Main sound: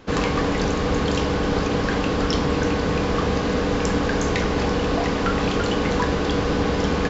pump